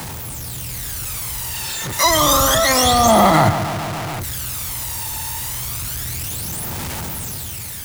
Male Aggressive Growls
I really hurt my throat doing this :P
here is several growling sounds recorded by me
Recorded with Sony HDR-PJ260V then edited with Audacity
growl, loud, voice, rock, monster, metal